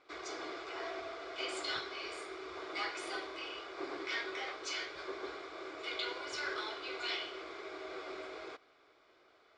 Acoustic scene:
subway